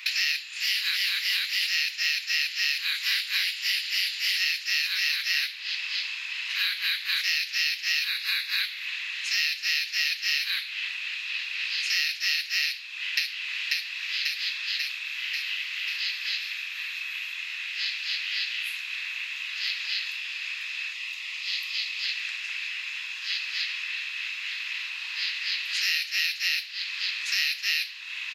Insects and frogs at night
Sounds of tree frogs and insects at midnight in a remote wooded area, recorded with a Sony HiMD MiniDisc recorder using a Rode NT-4 stereo mic with a Rycote windscreen.
ambience, cricket, field-recording, forest, insects, nature, night, summer, tree-frog, woods